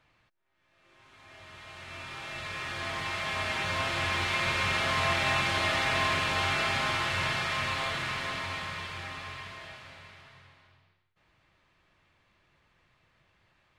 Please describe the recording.
Horny Hobbit
A pad sound with a brassy feel to it.
horns, pad, edison, single-hit